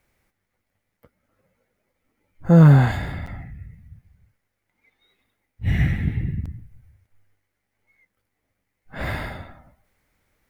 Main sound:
sigh